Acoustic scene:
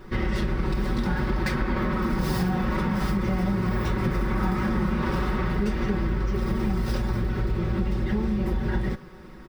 bus